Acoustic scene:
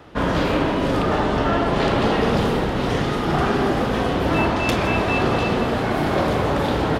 crowded indoor